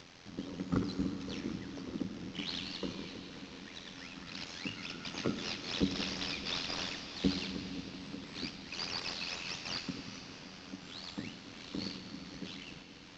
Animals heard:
Superb Starling, White-browed Sparrow-Weaver